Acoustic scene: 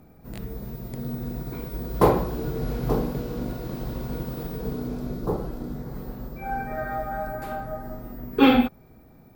elevator